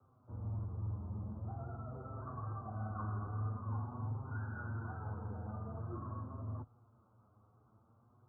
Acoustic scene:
park